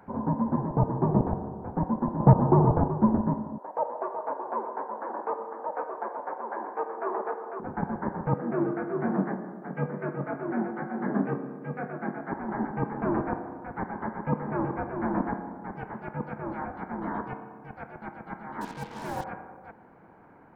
A strange rhythmic sound. I have not saved any presets or made any records. I do not remember how the sound was created. I think it was most likely made in Ableton Live.
This pack contains various similar sounds created during the same session.
rhythmic, synthetic, delay, echo, synthesized, strange